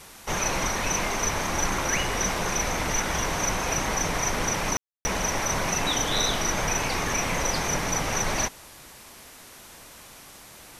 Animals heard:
Slate-colored Boubou